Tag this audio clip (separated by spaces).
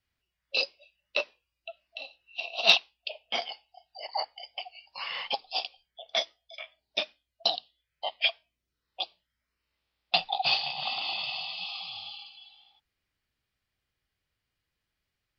choking man strangulation